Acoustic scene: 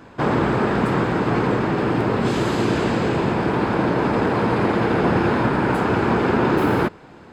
street